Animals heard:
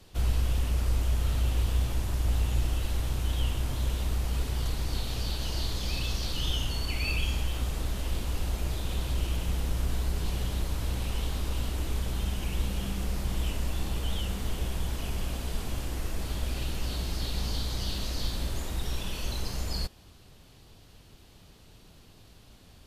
Black-throated Green Warbler, Ovenbird, Red-eyed Vireo, Scarlet Tanager, Winter Wren